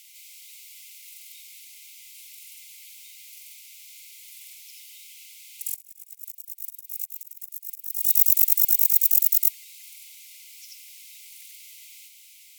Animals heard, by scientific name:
Bicolorana bicolor